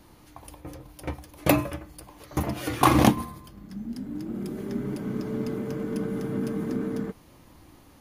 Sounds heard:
cutlery dishes, microwave